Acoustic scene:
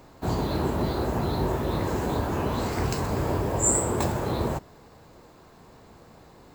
park